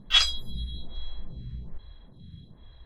Sword slide 2
metal, slide, sword